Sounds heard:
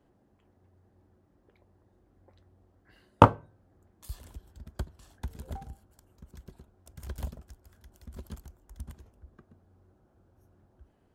cutlery dishes, keyboard typing, phone ringing